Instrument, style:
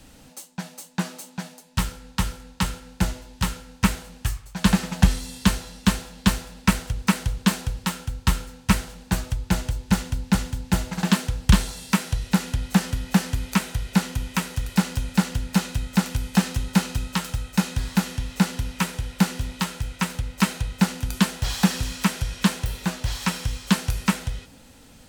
drum kit, soul